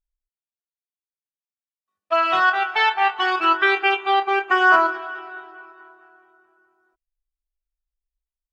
DW 140 E MEL PHRASE 2
DuB HiM Jungle onedrop rasta Rasta reggae Reggae roots Roots
DuB, HiM, Jungle, onedrop, rasta, reggae, roots